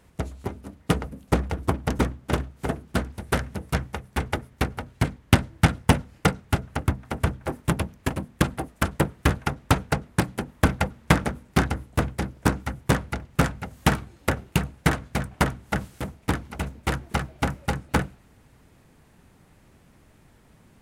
Sonicsnaps-OM-FR-poubelle
Playing the dustbins...
sonic, TCR, snaps, field-recording, Paris